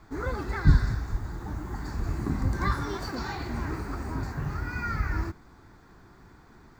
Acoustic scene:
park